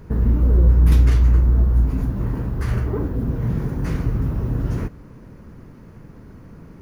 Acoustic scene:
subway station